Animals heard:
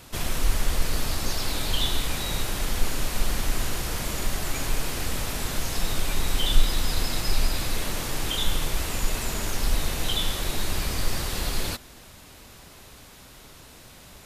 Mountain Chickadee, Western Tanager, Yellow-rumped Warbler